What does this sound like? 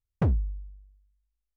This is Model 15 app kick recorded with Solid State Logic audio interface and some other analog gear.Have fun!
Greets and thx!